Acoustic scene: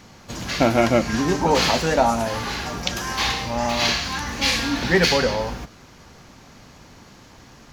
restaurant